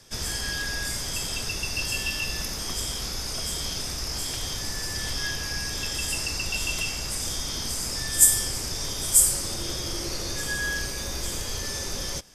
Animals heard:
Buff-throated Woodcreeper, Little Tinamou